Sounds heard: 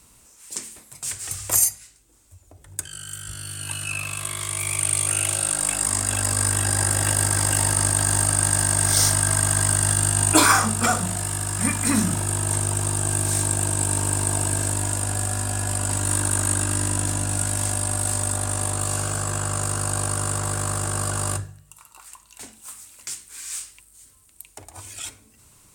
coffee machine, cutlery dishes, footsteps, microwave